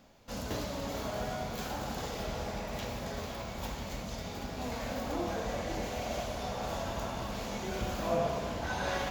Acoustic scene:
crowded indoor